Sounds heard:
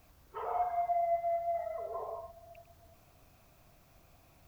dog, domestic animals and pets, animal